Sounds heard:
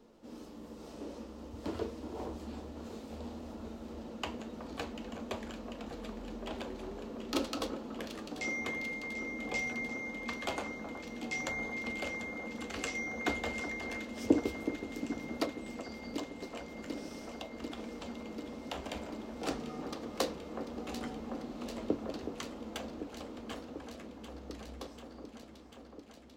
keyboard typing, phone ringing